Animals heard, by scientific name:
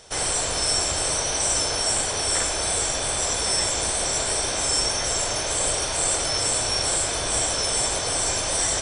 Phyllomedusa distincta